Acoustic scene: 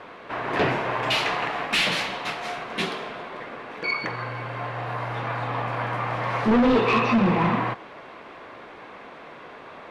elevator